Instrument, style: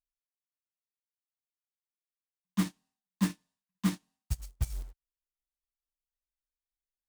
drum kit, funk